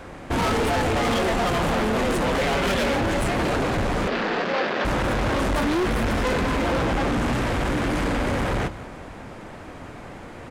20100322.walking.home
recorded as I walked home, from busy streets with lots of traffic to the relatively quiet area where I live. Near the end you can hear my steps upstairs.